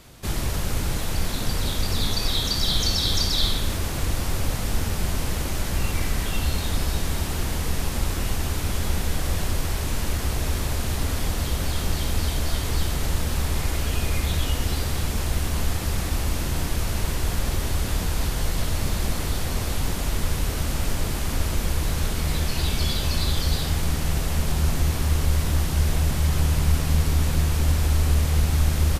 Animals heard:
Ovenbird, Swainson's Thrush